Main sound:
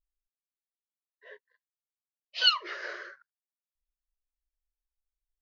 sneeze